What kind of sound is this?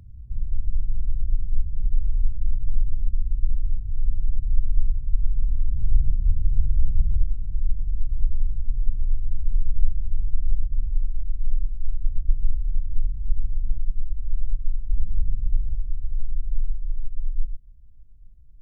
velvet infrared noise
infrared noise - low pass filtered: 18 dB/octave
band-limited, infrared-noise